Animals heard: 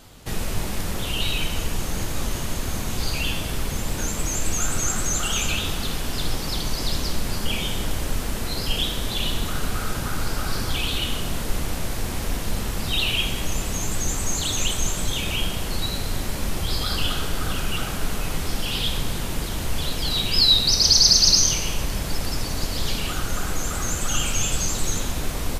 American Crow, Black-and-white Warbler, Black-throated Blue Warbler, Chestnut-sided Warbler, Ovenbird, Red-eyed Vireo